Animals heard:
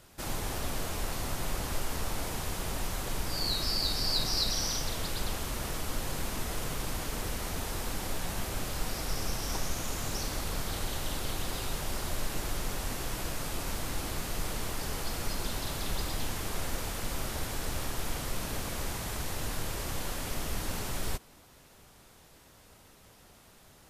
Black-throated Blue Warbler, Northern Parula, Northern Waterthrush